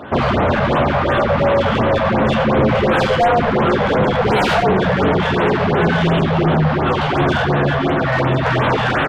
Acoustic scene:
bus